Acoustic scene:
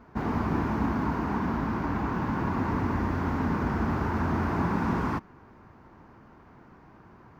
street